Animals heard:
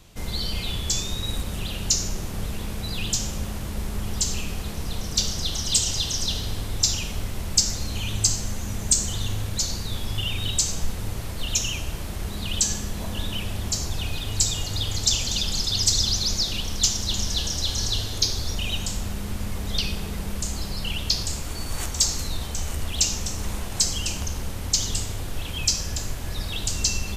Chestnut-sided Warbler, Eastern Chipmunk, Eastern Wood pewee, Hermit Thrush, Ovenbird, Red-eyed Vireo